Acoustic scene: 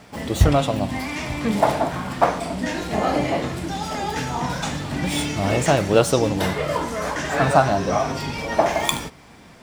restaurant